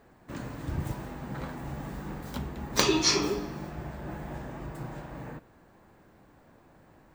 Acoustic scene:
elevator